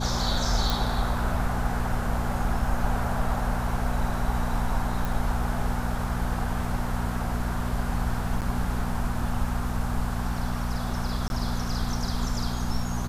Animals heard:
Brown Creeper, Dark-eyed Junco, Ovenbird